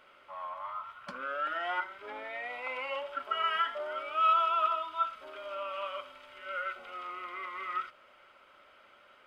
Gramophone speed mess-up
Gramophone playback rate fun.
antique, antique-audio, Gramophone, mechanical-instrument, Playback-rate